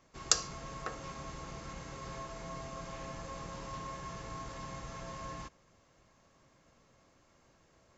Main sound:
valve